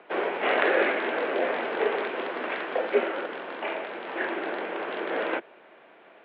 Old Radio Speech Background FF124
Background noise for an old radio broadcast speech
Background-noise, broadcast, radio